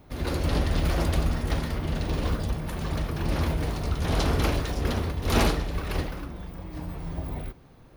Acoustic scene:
bus